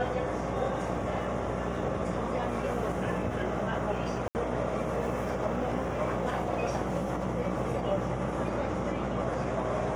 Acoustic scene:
subway